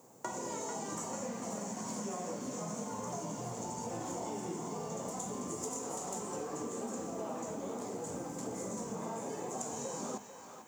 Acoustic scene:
cafe